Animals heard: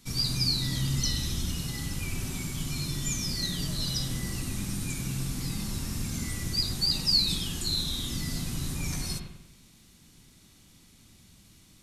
Rufous-collared Sparrow, Yellow-backed Oriole